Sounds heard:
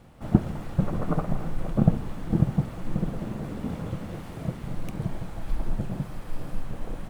thunder, thunderstorm